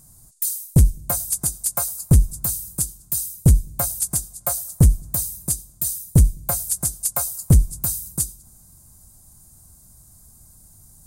abstract-electrofunkbreakbeats 089bpm-duburby
this pack contain some electrofunk breakbeats sequenced with various drum machines, further processing in editor, tempo (labeled with the file-name) range from 70 to 178 bpm, (acidized wave files)
this is a simple dub beat
slow, delay, percussion, beat, echo, experiment, soundesign, elektro, chill, drum, loop, dub, funk, trip-hop, drum-machine, electro, rhythyhm, downbeat, reverb, downtempo, filter, abstract, processed, reggae